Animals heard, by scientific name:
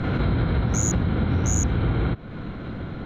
Miogryllus verticalis